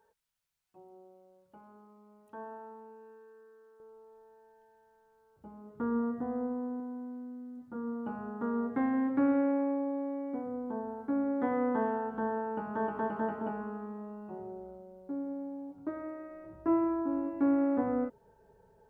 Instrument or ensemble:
solo piano